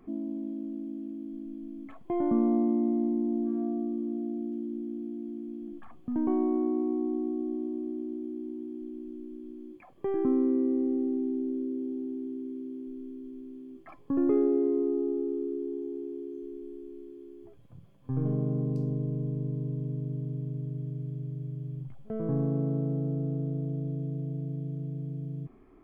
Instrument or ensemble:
electric guitar